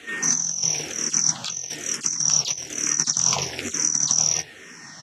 Hummingbirds buzzing near a feeder.